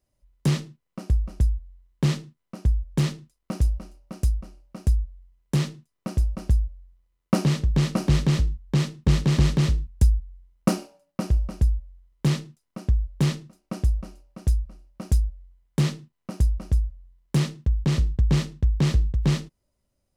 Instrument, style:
drum kit, hiphop